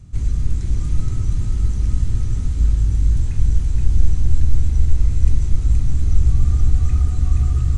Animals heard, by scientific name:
Leptodactylus podicipinus